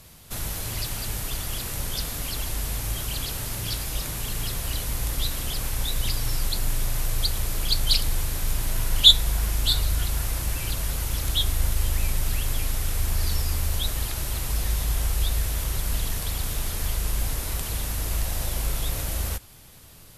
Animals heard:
Hawaii Amakihi, House Finch